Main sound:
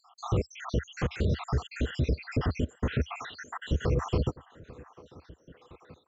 slide rail